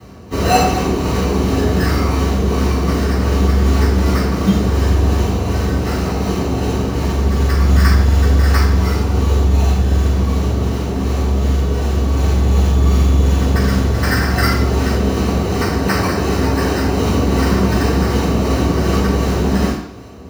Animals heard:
Apapane, Hawaii Amakihi, Iiwi, Omao